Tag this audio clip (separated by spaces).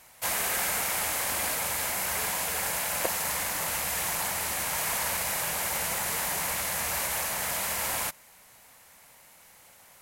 field-recording fountain nature river splashing water